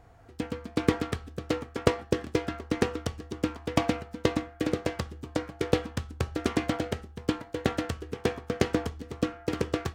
This is part of a set of drums and percussion recordings and loops.
Djembe 1 whole song recording - not entirely tight.
I felt like making my own recording of the drums on the song Jerusalema by Master KG.